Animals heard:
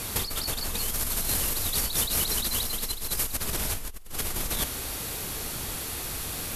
Hawaii Amakihi